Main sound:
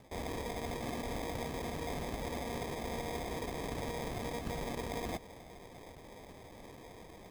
fan